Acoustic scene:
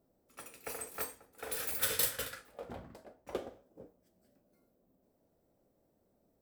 kitchen